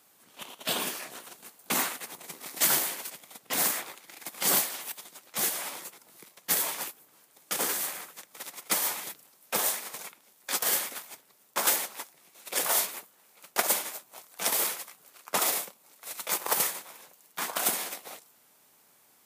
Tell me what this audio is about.
footsteps in snow
Man walking in thaw snow